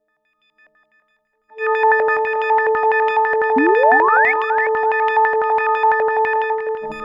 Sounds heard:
wind instrument and woodwind instrument, musical instrument, music